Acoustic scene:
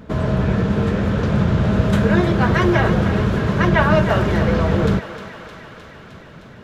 subway